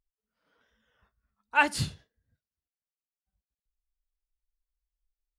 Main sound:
sneeze